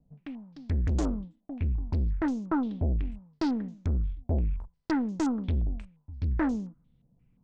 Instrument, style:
drum kit, funk